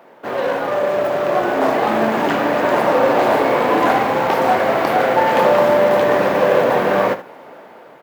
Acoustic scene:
crowded indoor